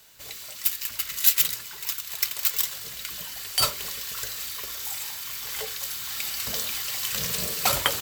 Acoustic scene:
kitchen